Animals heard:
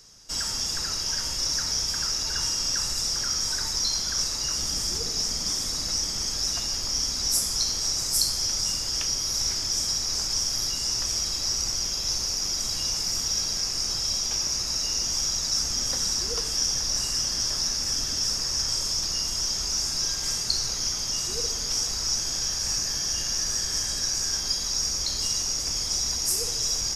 Amazonian Motmot, Buff-throated Woodcreeper, Thrush-like Wren